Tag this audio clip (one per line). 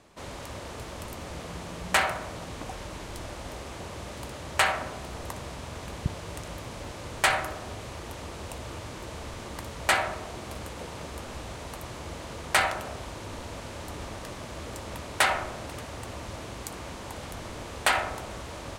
metal
dribbling
swoosh
river
beating
sheet